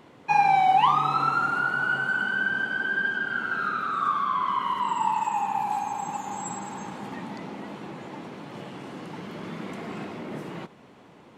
An ambulance in NYC.